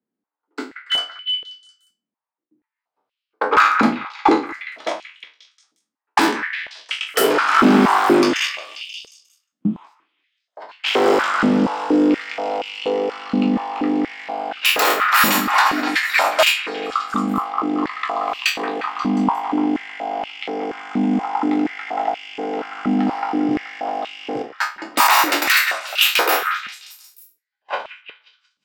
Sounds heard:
coffee machine, cutlery dishes